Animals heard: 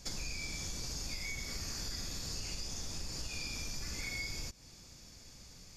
Hauxwell's Thrush, unidentified bird